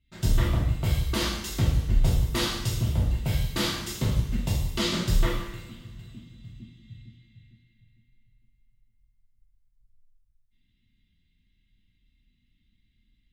Heres a quality Fat "Street" beat ready for use in a aggressive Hip-Hop or Big-beat production.
Long sample containing subtle variations and a ending tail fx.
Lots of bass and sub in the kick, designed to bang hard in a car system.
PS:Would appreciate a link to interesting finished productions using it!